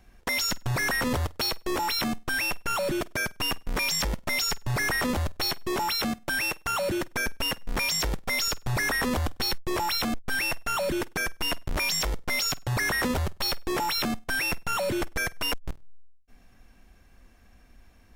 techno 4 120bpm
The developers gave no explanation to its users and continued to sell the non-working app and make other apps as well. These are the sounds I recorded before it was inoperable and the source patches seem to be lost forever.
beep, beeps, metalic, techno